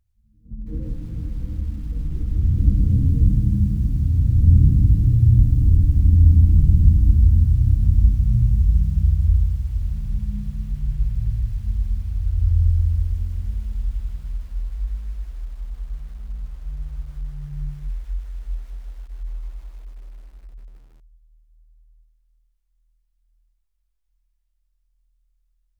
a stone sample (see the stone_on_stone sample pack) processed in SPEAR by prolonging, shifting, transforming the pitch and duplicating the partials